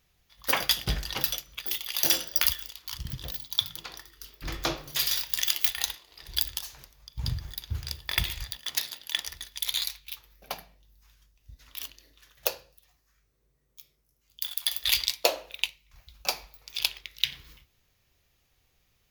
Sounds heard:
door open close, footsteps, keychain, light switch